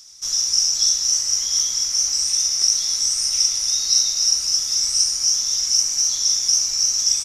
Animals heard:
Gray Antwren, Piratic Flycatcher, Pygmy Antwren, unidentified bird